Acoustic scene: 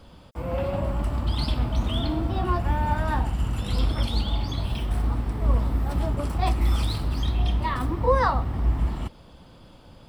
park